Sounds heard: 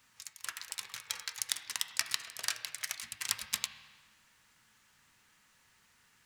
crushing